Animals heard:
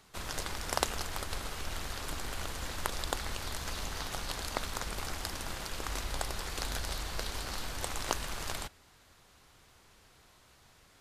Ovenbird